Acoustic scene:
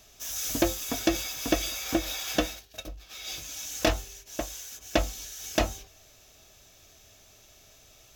kitchen